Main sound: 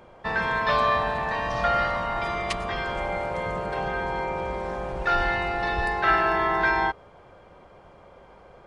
bell